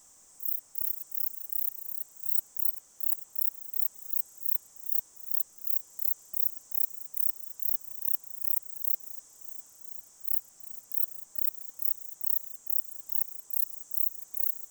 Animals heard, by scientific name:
Platycleis sabulosa